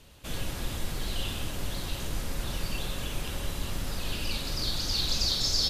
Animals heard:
Black-throated Green Warbler, Ovenbird, Red-eyed Vireo